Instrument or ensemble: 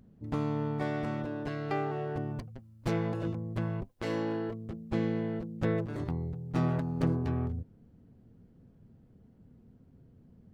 acoustic guitar